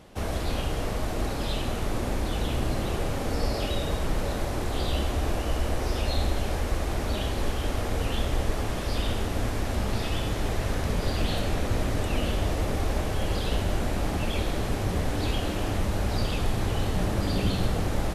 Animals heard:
Red-eyed Vireo